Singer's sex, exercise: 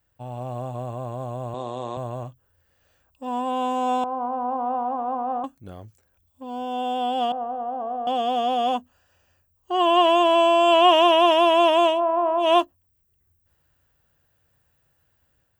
male, long tones